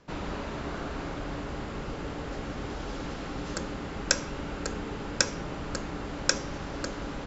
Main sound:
valve